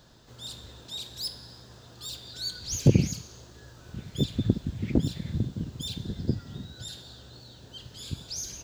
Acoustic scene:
park